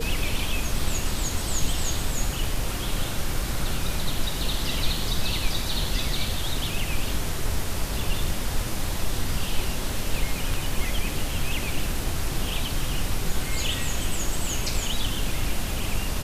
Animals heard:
Black-and-white Warbler, Eastern Chipmunk, Ovenbird, Red-eyed Vireo, Wood Thrush